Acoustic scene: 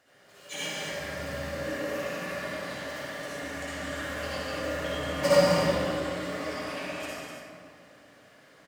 restroom